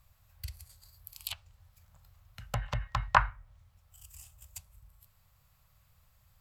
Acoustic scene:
kitchen